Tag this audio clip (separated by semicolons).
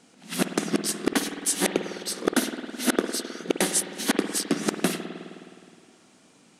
beat; beatbox; percussion